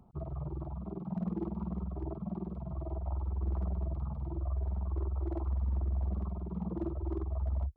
Water / Industrial
Underwater industrial sounds created with Toxic Biohazard in FL Studio 11 and mixed with parametric eq, multiband compression, and a vocoder. Sample is unmastered. Screenshot of setup available.
atmosphere, atmospheric, bubbly, fluid, hazardous, industrial, industry, liquidy, machine, machinery, sonic, sound, system, toxic, water